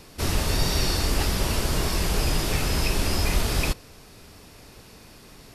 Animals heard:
unidentified bird